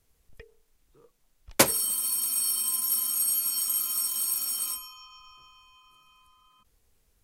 Omas Telefon 02
Recording of an old telephone I found at my grandmothers house. Its from about 1920-1930 and was recorded with a Tascam DR-40.
foley, Telefon, ring, bell, Telephone, old, Phone